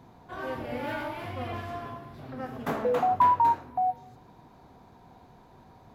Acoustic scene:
cafe